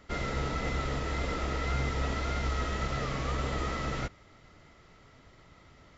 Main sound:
fan